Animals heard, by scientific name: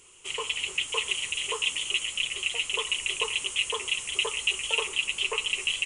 Boana faber, Sphaenorhynchus surdus